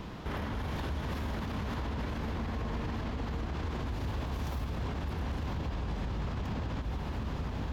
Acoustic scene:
residential area